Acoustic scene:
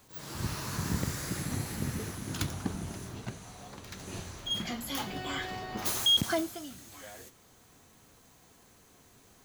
bus